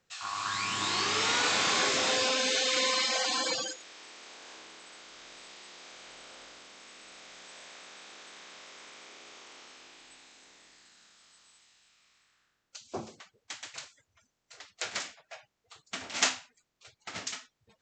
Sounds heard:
vacuum cleaner